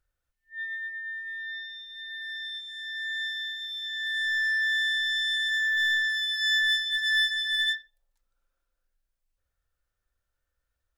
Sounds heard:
wind instrument and woodwind instrument, musical instrument, music